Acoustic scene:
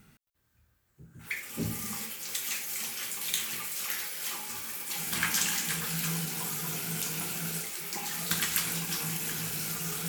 restroom